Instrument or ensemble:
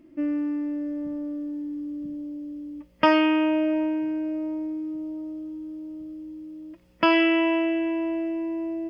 electric guitar